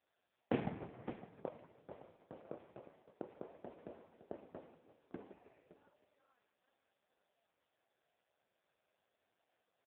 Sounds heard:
fireworks, explosion